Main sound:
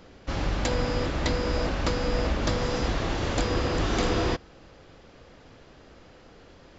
slide rail